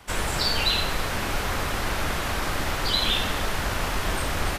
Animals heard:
Blackburnian Warbler, Red-eyed Vireo